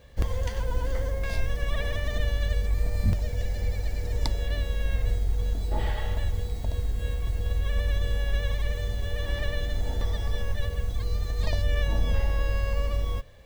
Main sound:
mosquito